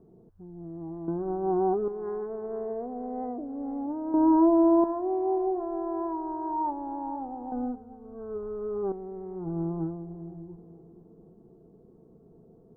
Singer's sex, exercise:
male, scales